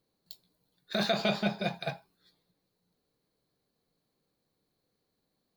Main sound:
laughter